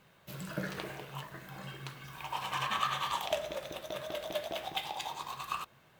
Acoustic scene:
restroom